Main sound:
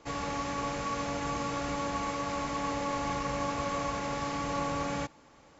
fan